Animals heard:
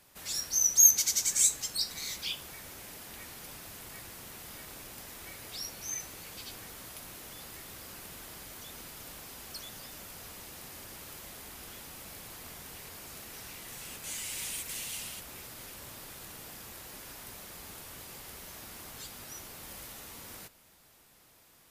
African Gray Flycatcher